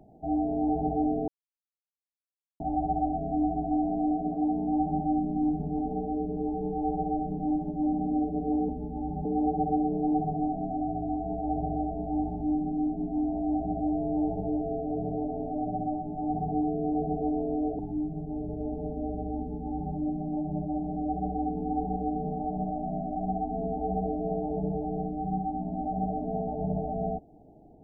This sample is part of the "SineDrones" sample pack. 2 minutes of pure ambient sine wave. This could be some tribal loop mangled through a tower of effect gear.